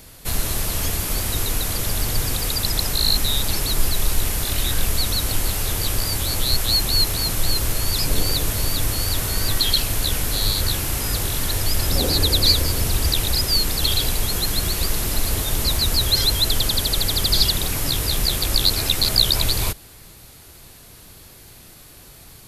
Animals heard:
Eurasian Skylark, Hawaii Amakihi